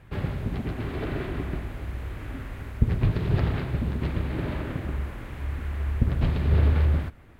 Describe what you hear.
Athletissima meeting fireworks. The Olympic stadium is uptown 2 miles far from my house. The sounds are distant, delayed and naturally reverberated by the central town buildings. Some bats passing by, perhaps a little frightened!